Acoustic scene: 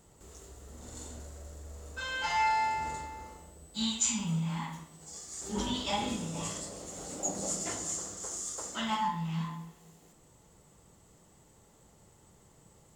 elevator